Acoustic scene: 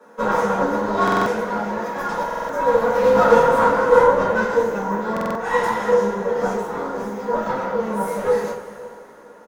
crowded indoor